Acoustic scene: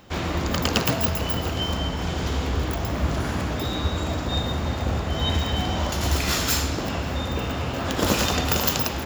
subway station